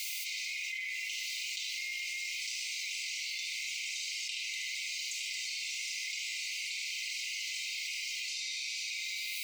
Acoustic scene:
subway station